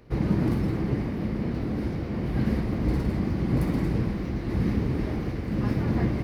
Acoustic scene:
subway